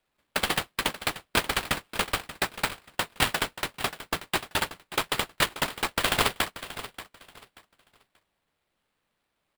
Clicks (Technology)
The clicks originated from a machine at a local grocery store where a device checks the temperature and humidity of fruits and vegetables, thought it was a unique sound that can depict computers crunching numbers.
Recorded with Samsung Galaxy Edge 7 and edited with Cakewalk by Bandlab